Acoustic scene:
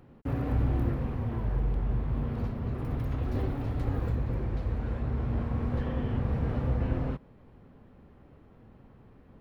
bus